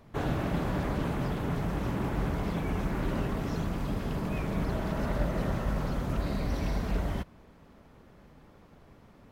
Balkon [audio test] at Behringersdorf 1970-01-01-12-00-00
wasser, balkon, sommer, behringersdorf
balkon, behringersdorf, wssser